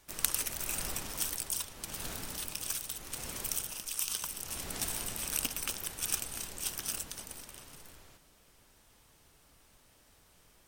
BELLEUDY Cosima 2020 2021 Fire
This sound is a modulated pink sound added to a recorded sound.
I recorded myself scrunching aluminum paper to create the sparkling fire and modulated it.